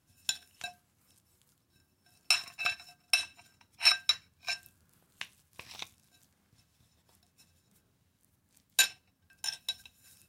GRabación de un plato, luego plato roto, y plato con puré. Recording a plate, then broken plate and bowl and mash.